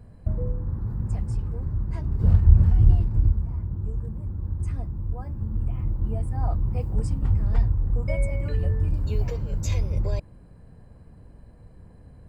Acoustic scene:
car